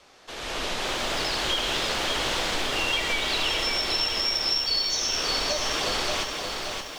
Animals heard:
Black-throated Green Warbler, Blue-headed Vireo, Wood Thrush